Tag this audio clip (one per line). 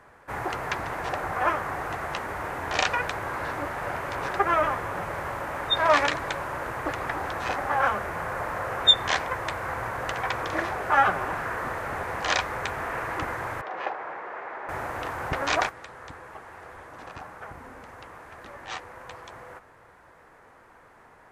field-recording
hydrophone